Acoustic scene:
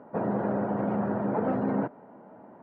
bus